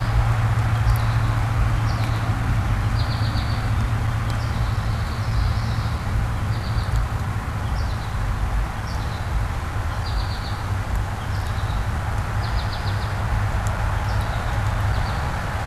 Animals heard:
American Goldfinch